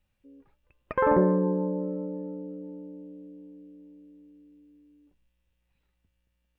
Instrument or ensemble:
electric guitar